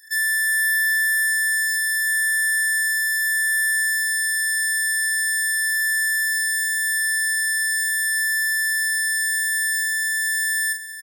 Doepfer A-110-1 VCO Rectangle - A6
Sample of the Doepfer A-110-1 rectangle output.
Pulse width is set to around 50%, so it should roughly be a square wave.
Captured using a RME Babyface and Cubase.